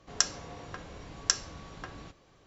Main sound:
valve